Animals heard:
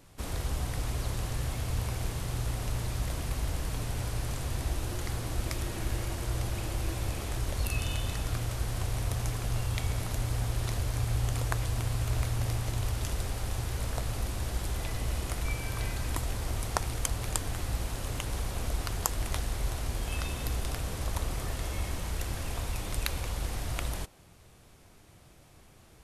Wood Thrush